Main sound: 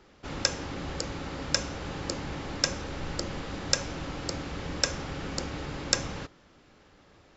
valve